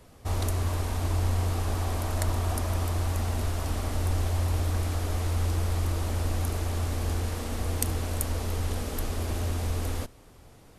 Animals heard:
Canada Goose